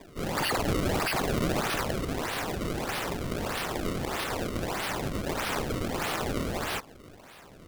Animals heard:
Black-throated Blue Warbler, Northern Parula